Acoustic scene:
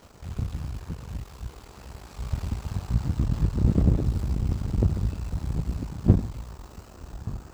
residential area